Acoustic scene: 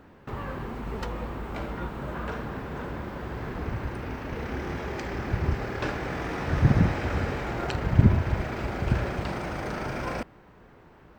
residential area